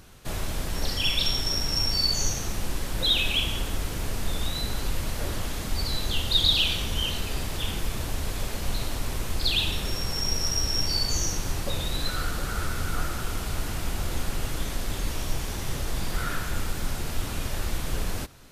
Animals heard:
Black-throated Green Warbler, Blue-headed Vireo, Eastern Wood pewee, Red-eyed Vireo